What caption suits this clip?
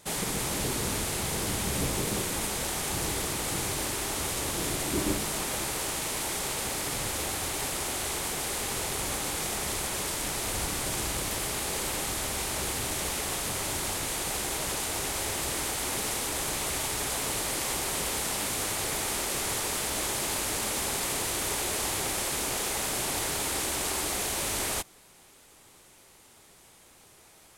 Rain and Thunder 01
Rain with one close, loud thunderclap and some smaller ones in a quiet city. Recorded with an Olympus DM-550 on wide directivity mode (DVM).
weather, close, near, rain, rainstorm, loud, lightning, thunder, storm, city